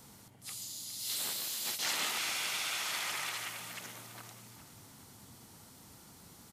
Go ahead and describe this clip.
open 24oz soda bottle outdoors long fizz explode
Shook and Opened a 24 bottle of ginger ale and recorded outside with low street noise, I shook up the bottle so it would explode and fizz all over.
fizz, gas